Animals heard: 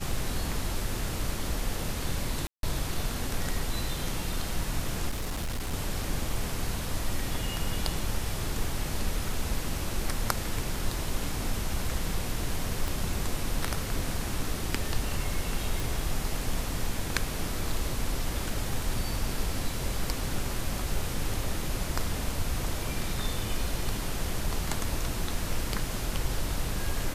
Hermit Thrush, Ovenbird